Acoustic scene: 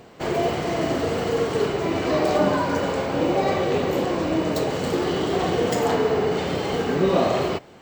subway station